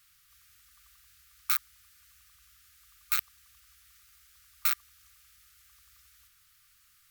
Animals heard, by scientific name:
Poecilimon zimmeri